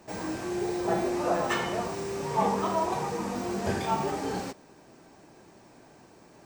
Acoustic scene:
cafe